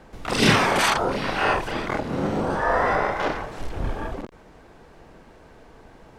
ZERILLO Alexandre 2015 2016 SatanWannaPlay
Used the same track 5 times and applying different modifications to each of them and synched the whole. I added up the pitch modifications (high-pitching and low-pithing in a various order, applying different values for each of them.
Typologie selon Schaeffer :
Continue Complexe
Masse cannelé.
Timbre métallique, sec.
Grain rugueux.
Pas de vibrato.
Abrupte explosif puis graduellement plus doux.
Variation Serpentine.
Site
satanic, satan, frightful, macabre, weird, sinister, devil, demon, foul